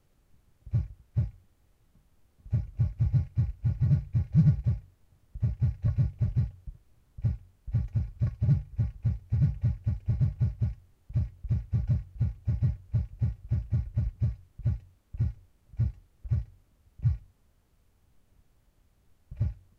Haptic Feedback
Cell phone vibrating on a hard surface, recorded from within.
I put a HTC Wildfire smartphone on top of a turned-over plastic IKEA bin and a Zoom H2 under it.
touchpad, communication, type, input, typing, nokia, phone, handy, cell, interaction, telephone, device, touchscreen, vibrator, smartphone, technology, mobile, touch-screen, vibration, touch-pad